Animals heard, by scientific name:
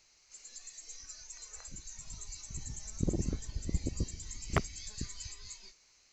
Tettigettalna argentata